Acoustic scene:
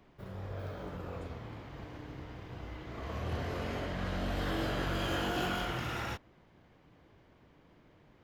residential area